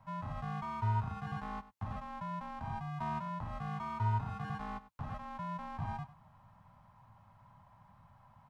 Tough fight
The feeling I got from this - when I was making it but also after - is like...
When you try to get through the end of the day at work - or fighting your way through a dungeon with hordes of Goblins and your arms starting to hurt from swinging the sword.
It's raw. It's tough.
Credits are much appreciated!
I would love to see!
raw, Drum, Electronic, 16-bit, Chiptune, loop, Beats